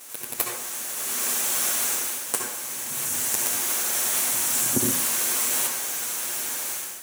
A recording of a guitar chord, door, shower, words, grunting, rattling stuff etc. You can use this for any type of music or movie (war, love, comedy, etc)
ambience, stereo, guitar, room, shower, door